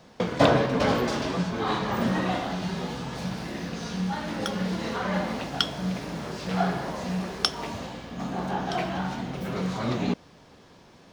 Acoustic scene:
cafe